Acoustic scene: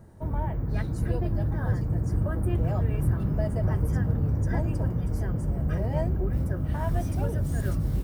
car